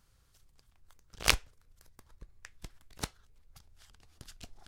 playing cards
I couldn't find exactly the "card playing" subtleties I was looking for, so I ended up having to record my own and figured others might find this useful. Contains shuffling, dealing, cutting, and other card "ambiance", so to say.
deal, playing-cards, shuffling